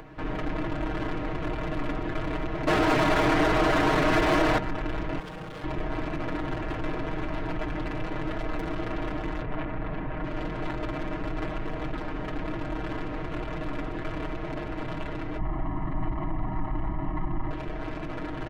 Space Shuttle Launch
I was fooling around with a brown noise, when suddenly I heard that distinctive, unmistakable rocket launch sound you hear in vintage footage. With a little more manipulation, I got this. Almost the real thing, but the highest quality!